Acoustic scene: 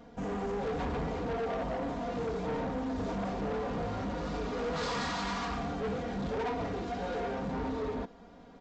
cafe